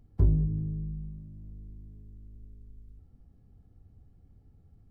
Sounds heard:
bowed string instrument, musical instrument, music